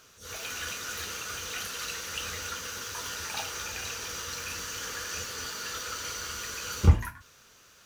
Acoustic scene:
kitchen